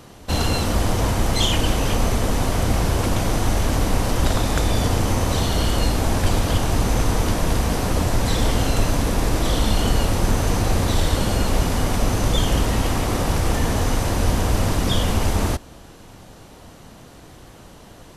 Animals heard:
Boat-billed Flycatcher